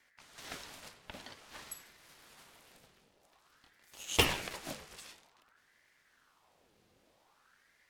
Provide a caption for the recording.
garbage bag (2)
Plastic garbage bag full of junk picked up and dropped near microphone.
Recorded with AKG condenser microphone M-Audio Delta AP